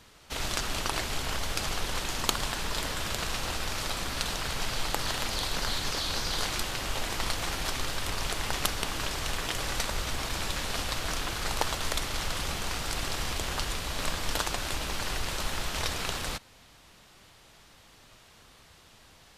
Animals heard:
Ovenbird